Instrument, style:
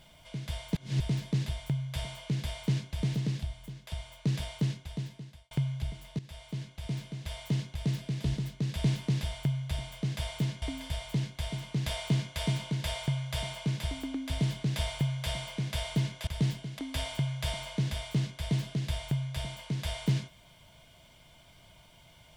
drum kit, afrocuban